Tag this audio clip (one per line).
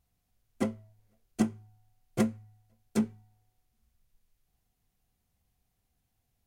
crek
guitar
chk
fingernail
chuck
click